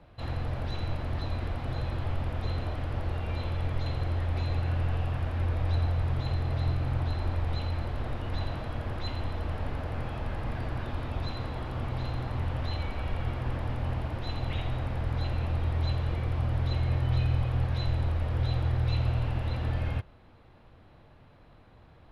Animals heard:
American Robin